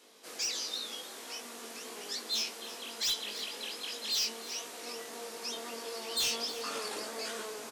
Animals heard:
Hawaii Amakihi